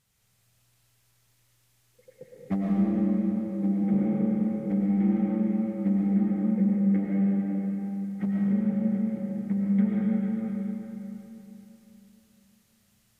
Testing the DS-40 in various USB class settings to determine if the unit can work as a cheap USB interface. I have the guitar and gear volume settings as low as possible to keep it from clipping but it's seriously limiting the tone and dynamics.